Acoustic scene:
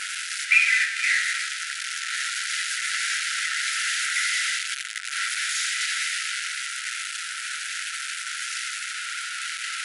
elevator